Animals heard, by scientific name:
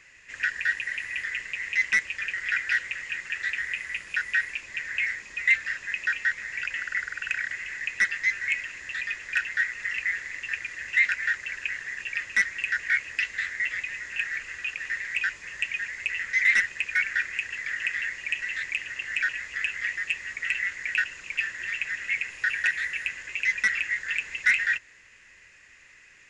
Boana bischoffi, Sphaenorhynchus surdus